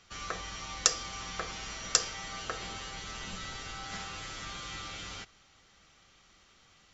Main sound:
valve